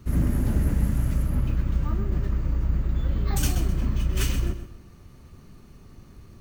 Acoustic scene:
bus